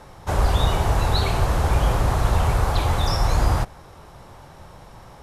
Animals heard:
Gray Catbird